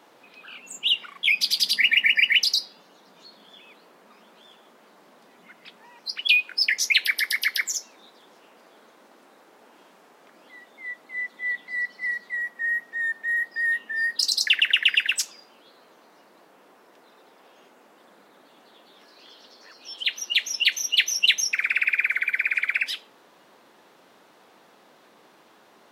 Nightingale in full song. Recorded on the morning of the 6th May 2017. Some wind noise. The recording was made at Wrabness in Essex. The recorder is an Olympus LS-14 with a Sennheiser MKE300 microphone on a tripod. Though I use Audacity for editing, this recording has not been altered.